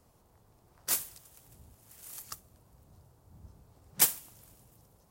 Hitting Tall Grass
Hitting tall dry grass with a stick. Might be useful for things falling on dry grass.
fall, feet, foot, footsteps, walk, walking